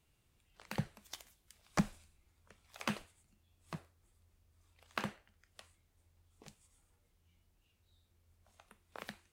Footsteps on the old wooden floor
I never realized how weird my floor sounds until I recorded this.
The shoewear I used was flipflops.
stairs, cracking, walk, footsteps, feet